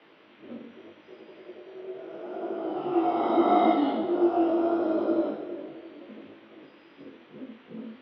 A howler monkey in the forest in Casitas Tenorio, Costa Rica, by the morning.